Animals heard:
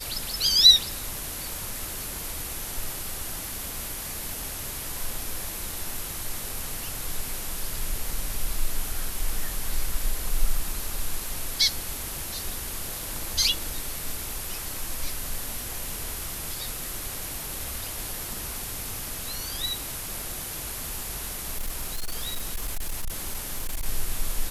Hawaii Amakihi